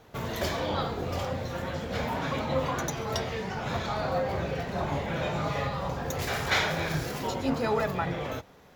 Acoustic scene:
restaurant